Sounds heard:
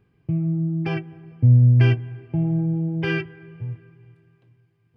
electric guitar, guitar, plucked string instrument, musical instrument, music